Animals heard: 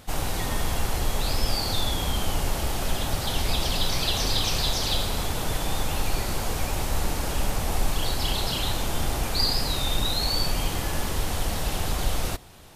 Eastern Wood pewee, Mourning Warbler, Ovenbird